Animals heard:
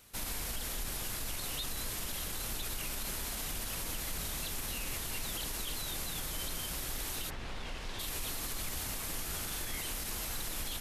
Eurasian Skylark